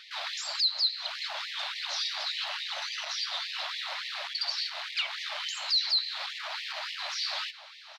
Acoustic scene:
park